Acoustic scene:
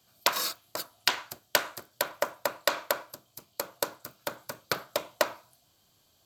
kitchen